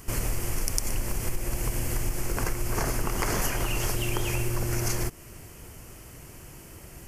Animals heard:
Purple Finch